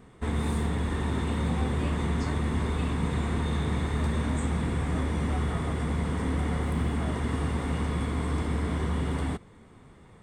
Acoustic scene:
subway